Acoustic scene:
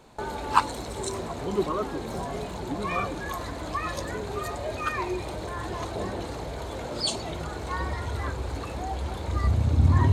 park